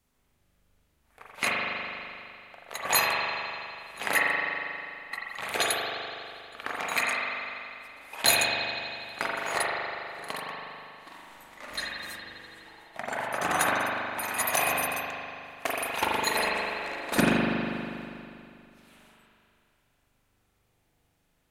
Lightmetal armor
Good sound for armor suit
armor, metal, tools